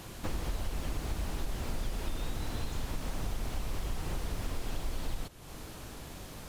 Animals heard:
Eastern Wood pewee, Ovenbird